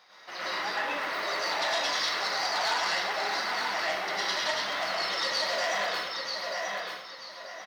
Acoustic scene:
park